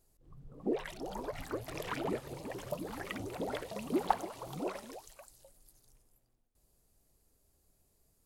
Bubbling, Large, A
Raw audio of large bubbles created by blowing air out of my mouth while underwater in a swimming pool. The recorder was about 15cm away from the bubbles.
An example of how you might credit is by putting this in the description/credits:
The sound was recorded using a "H1 Zoom recorder" on 1st August 2017.